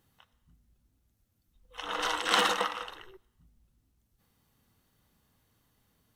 Fast Food Soda - Ice rattling, sloshing, sipping, straw squeaks, drinking
Recorded my fast food soda pop. Included the ice rattling in the cup, ice sloshing in the liquid, shaking the cup, pulling the straw up and down, sipping the soda and that empty soda sucking sound.
Recorded in my sound booth with a Neumann TLM 103.
ice, plastic-straw, coke, ice-rattle, swallow, iced-drink, pop, soda, drink, slurping, carbonated, sip